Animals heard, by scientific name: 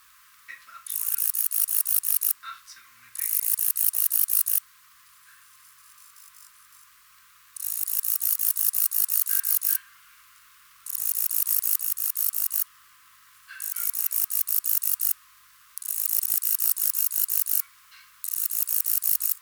Bicolorana bicolor